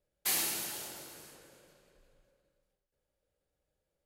Metal fence hit long tail
Hitting a metal fence long tail
fence, hit, long, Metal, tail